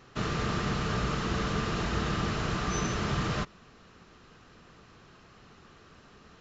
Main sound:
valve